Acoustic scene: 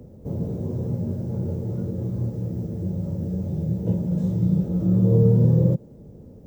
car